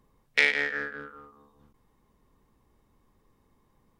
jaw harp21
Jaw harp sound
Recorded using an SM58, Tascam US-1641 and Logic Pro
boing, bounce, funny, jaw, twang